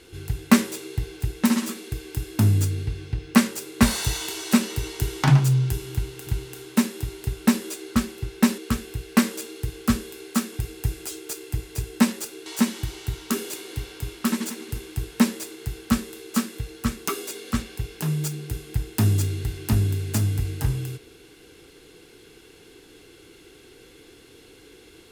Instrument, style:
drum kit, latin